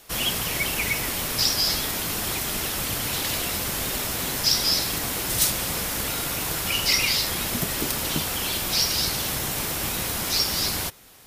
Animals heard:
African Paradise-Flycatcher, Common Bulbul